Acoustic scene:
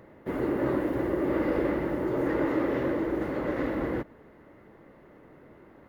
subway